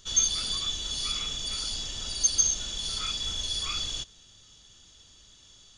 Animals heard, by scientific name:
Boana albomarginata